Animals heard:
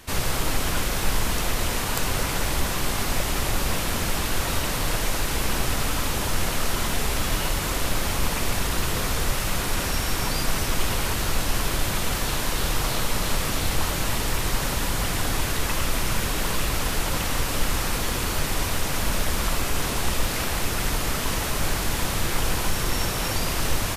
Black-throated Green Warbler, Ovenbird